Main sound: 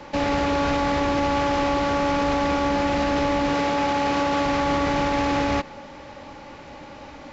fan